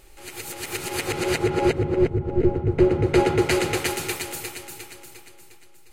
insane-dj-efx
percution efx made with fl studio(reaktor-molekular)